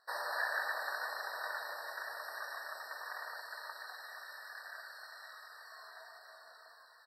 Hilti angle grinder 230mm (electric) running once cutting steel and slowing down.